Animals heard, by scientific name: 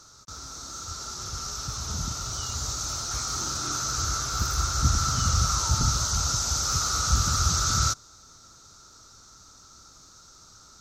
Magicicada septendecim